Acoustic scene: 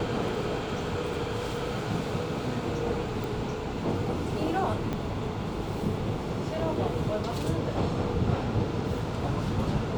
subway